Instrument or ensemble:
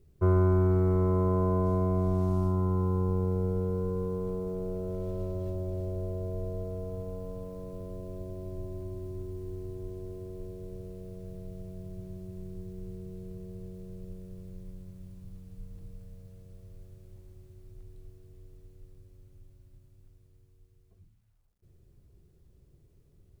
grand piano